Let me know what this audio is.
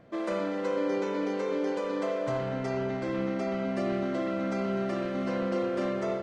freestyle piano
Just me playing piano. If you want to hear more of my music, go here: Symphonic Chronicles
piano, pretty, freestyle